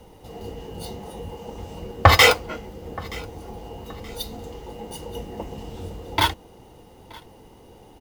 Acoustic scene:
kitchen